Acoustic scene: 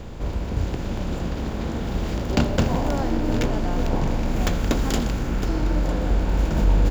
subway station